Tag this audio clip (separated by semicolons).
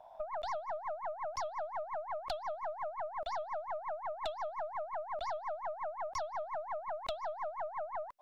computer; weird; aliens; space; laser; ship